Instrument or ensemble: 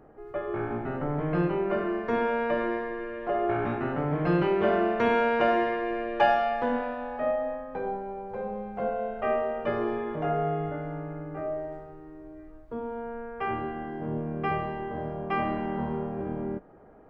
solo piano